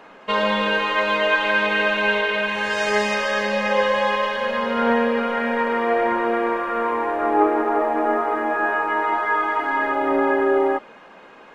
film for a music
made with minilogue and alesis quadraverb and my fingers
ambience, ambient, atmosphere, chill, dreamy, drone, emotional, evolving, film, fingers, heavy, minilogue, oblivion, pad, sad, skyrim, smooth, space, tolkien, wind